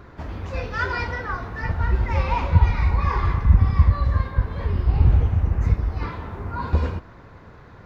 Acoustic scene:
residential area